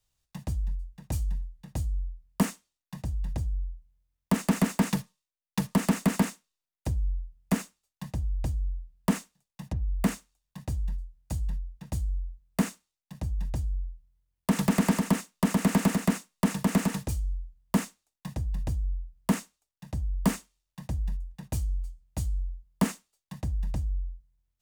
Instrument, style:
drum kit, hiphop